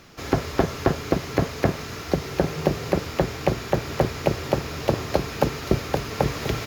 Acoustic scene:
kitchen